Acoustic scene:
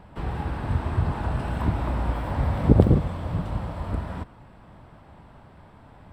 street